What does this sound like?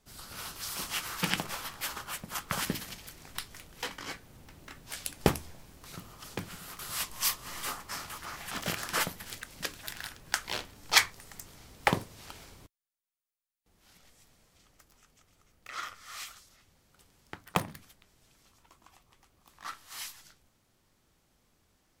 concrete 07d leathersandals onoff
Putting leather sandals on/off on concrete. Recorded with a ZOOM H2 in a basement of a house, normalized with Audacity.
footstep, step, footsteps, steps